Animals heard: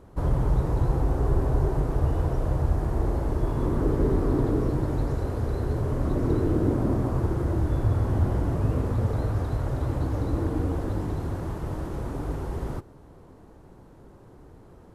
American Goldfinch